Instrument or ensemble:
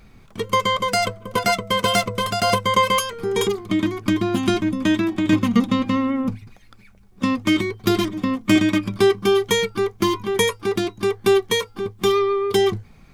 acoustic guitar